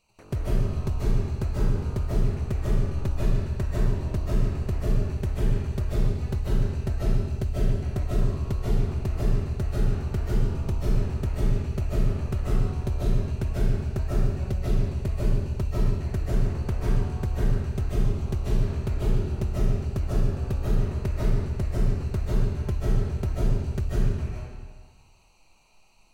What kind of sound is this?
KickingLoop 110bpm
Output from an analog box circuit I threw together to experiment with layering different components to get a satisfying kick drum sound. To complete the picture, it has not only a bass line (which alternates between a staccato and legato style) but also some tick-tocky kind of metallic rhythm thingie. All of these sounds and their control are the result of running the Analog Box circuit. I suppose this could be used as the core of a more useful musical piece, if you can figure out how to follow what the bass is doing. :-) I did cut it such that it could loop (using Cool Edit Pro), and you could pretty easily re-cut it elsewhere, but it's not as long as you might prefer.
kick, synthetic